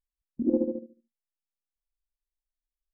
UI 6 Confusion blip(Sytrus,arpegio,multiprocessing,rsmpl)
Sounding commands, select, actions, alarms, confirmations, etc. Created in a synthesizer SYTRUS with subsequent processing. Perhaps it will be useful for you.
I ask you, if possible, to help this wonderful site (not me) stay afloat and develop further.
alert, confirm, bleep, blip, typing, GUI, computer, fx, click, application, UI, effect, gadjet, game, film, screen, signal, select, sfx, alarm, menu, cinematic, command, switch, option, interface, beep, button, keystroke